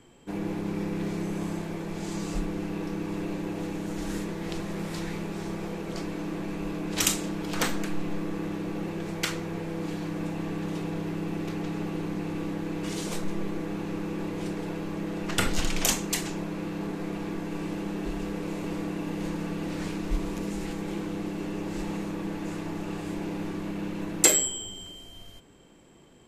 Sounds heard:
microwave, window open close